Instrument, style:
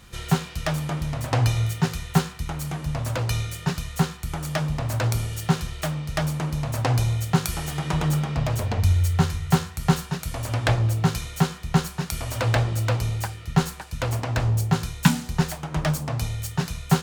drum kit, latin